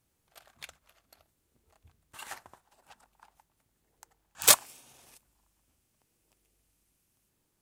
In this series of recordings I strike many Cook's safety matches, in a small plaster-boarded room. These sounds were recorded with a match pair of Rode M5 small diaphragm condenser microphones, into a Zoom H4N. These are the raw sound recording with not noise reduction, EQ, or compression. These sounds are 100% free for all uses.